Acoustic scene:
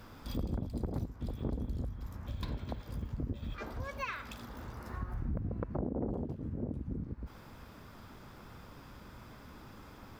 residential area